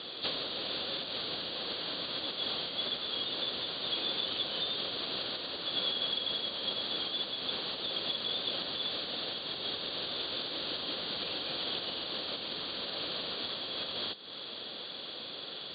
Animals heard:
Black-throated Green Warbler, Swainson's Thrush, Winter Wren